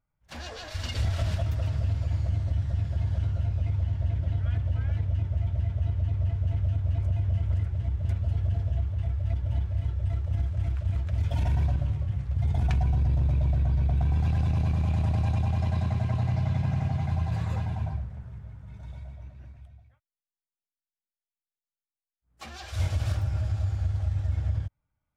auto old throaty station wagon ext start idle gurgly pull away slowly past mic various
idle, ext, pull, auto, gurgly, throaty, old, station, away, slow, wagon, start